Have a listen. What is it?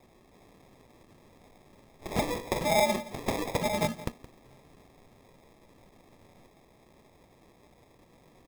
SWING:SEE-SAW
This is the sound of a see saw moving.
see-saw, light, lamp, swing, moving, seesaw, metal